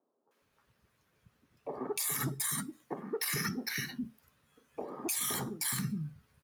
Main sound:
cough